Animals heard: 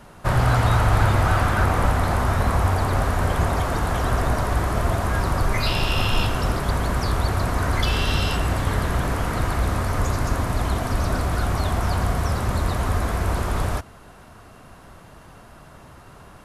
American Crow, American Goldfinch, Red-winged Blackbird